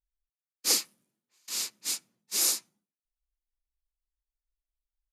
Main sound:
sniff